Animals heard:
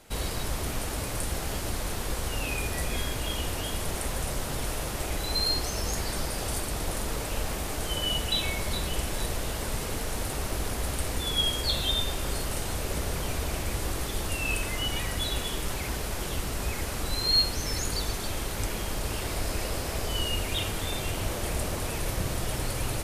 Black-headed Grosbeak, Hermit Thrush